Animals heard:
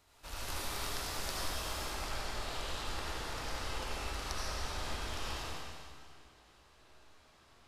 Red-eyed Vireo